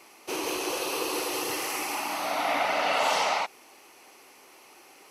Red hot steel out into water bucket, water boils and steel gets cold.